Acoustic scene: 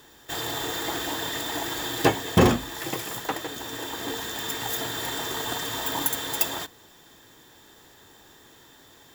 kitchen